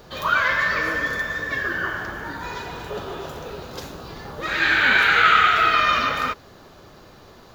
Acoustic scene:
park